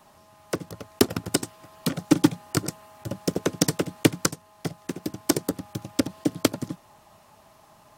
laptop keyboard
Typing on my laptop computer's keyboard. You can also hear the sound of the fan inside the computer.
computer, keyboard, keys, laptop, type, typing